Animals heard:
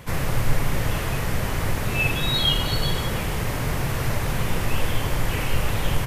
Hermit Thrush, Scarlet Tanager